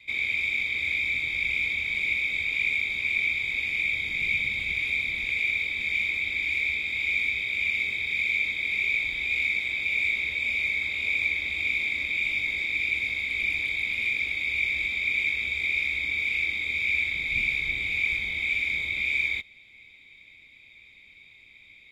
sherman 29aug2009tr06
ambient, california, sherman-island